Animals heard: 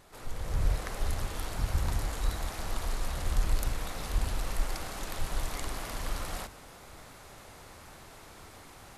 Red-winged Blackbird